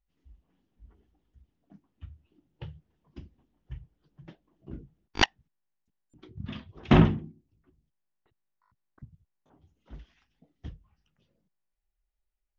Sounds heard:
door open close, footsteps